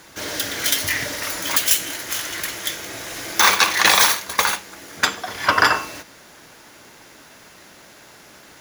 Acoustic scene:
kitchen